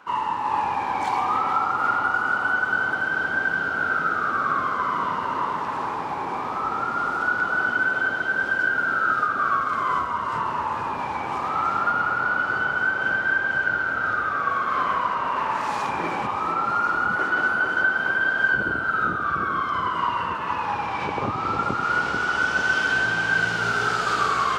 siren in nyc
Caught this ambulance driving a few blocks away from me as I was walking to the subway from Washington Square Park. Recorded using my phone.